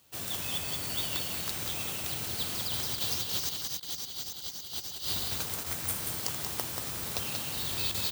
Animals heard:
Black-throated Green Warbler, Ovenbird, Scarlet Tanager